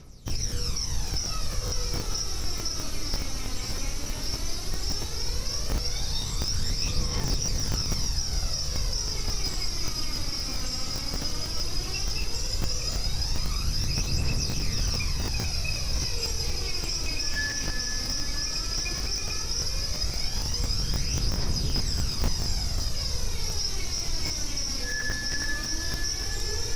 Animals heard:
Amazonian Motmot, Black Caracara, Black-billed Thrush, Great Antshrike, Piratic Flycatcher, Undulated Tinamou, White-winged Becard